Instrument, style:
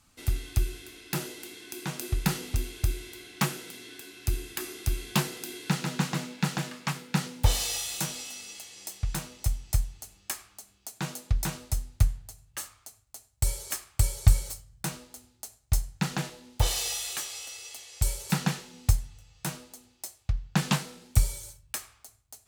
drum kit, rock